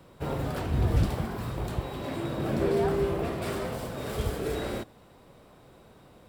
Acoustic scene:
subway station